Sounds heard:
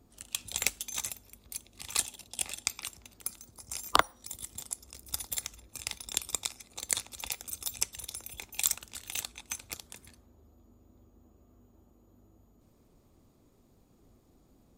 keychain